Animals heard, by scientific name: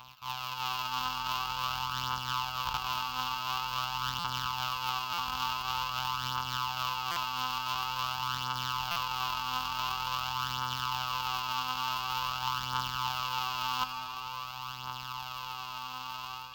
Cryptotympana takasagona